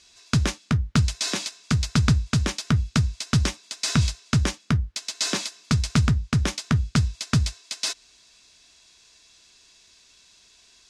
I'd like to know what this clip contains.
A collection of sounds created with Electribe MX1 in Vemberaudio Shortcircuit, some processing to get Toms & Hats, and a master multiband limiter to avoid peaks.
Col.leció de sons creats amb una Electribe MX1 samplejats i mapejats en Vemberaudio Shortcircuit, on han sigut processats per obtenir Toms, Hats i altres sons que no caben dins dels 9. Per evitar pics de nivell s'ha aplicat un compressor multibanda suau i s'ha afegit una lleugera reverb (Jb Omniverb) per suavitzar altres sons.
Enjoy these sounds and please tell me if you like them.
Disfrutad usando éstos sonidos, si os gustan me gustará saberlo.
Disfruteu fent servir aquests sons, si us agraden m'agradarà saber-ho.
Shortcircuit, StudioOne, JuliusLC, Electribe, Vemberaudio, EMX1